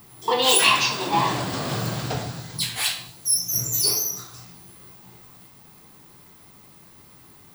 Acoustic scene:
elevator